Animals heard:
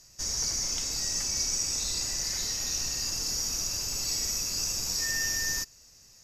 Cinnamon-throated Woodcreeper, Hauxwell's Thrush